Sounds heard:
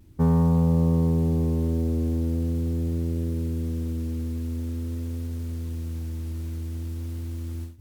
guitar, plucked string instrument, musical instrument, music